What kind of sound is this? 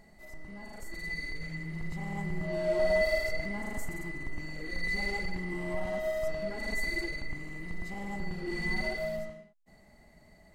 What is she saying - I know she means it she is so insistent but I have distorted her voice too much. Part of my Hazardous Material pack.